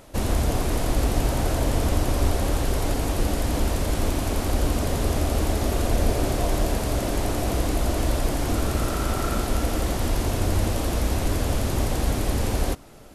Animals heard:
Downy Woodpecker